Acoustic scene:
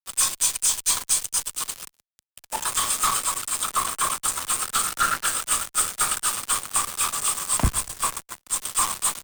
restroom